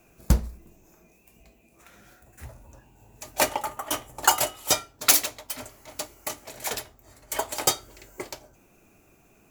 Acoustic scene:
kitchen